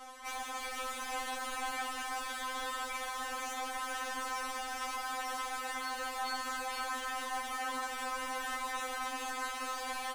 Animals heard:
Gray Catbird